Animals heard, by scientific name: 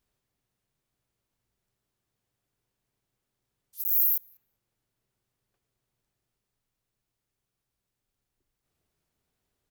Eupholidoptera forcipata